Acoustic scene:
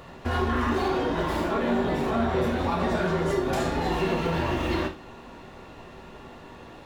cafe